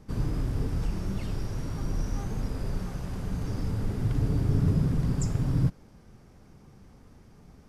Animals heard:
Rufous-capped Warbler